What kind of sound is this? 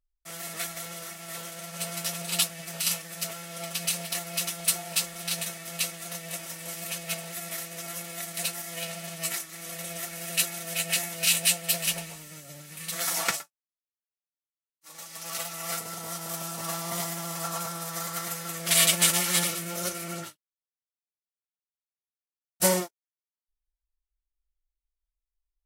Some bumblebees catch in a glasbox and record the bumble sound inside with a (Panasonic) Ramsa S3 Microphone
BUMBLEBEE, BEES, BEE, FLY